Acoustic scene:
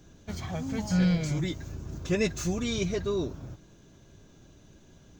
car